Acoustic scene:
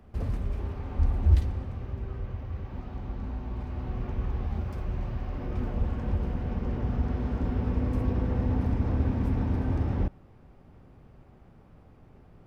car